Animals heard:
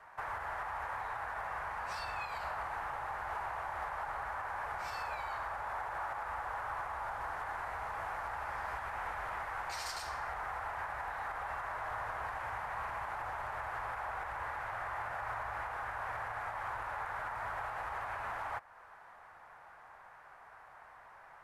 Gray Catbird